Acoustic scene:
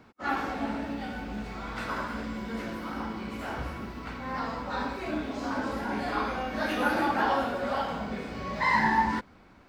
crowded indoor